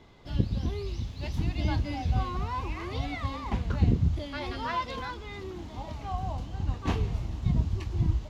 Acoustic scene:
residential area